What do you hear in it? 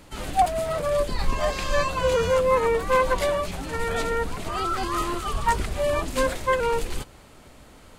Street musician 1
Street musician play flute for money. Stream of people going past. Somebody lodge money.
Date: 2016.03.19
Recorder: TASCAM DR-40
ambience, atmosphere, field-recording, flute, money, music, musician, noise, people, soundscape, street